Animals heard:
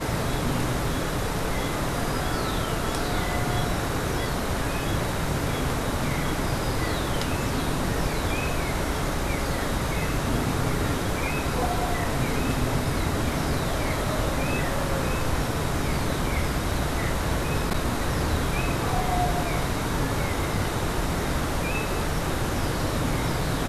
Yellow-backed Oriole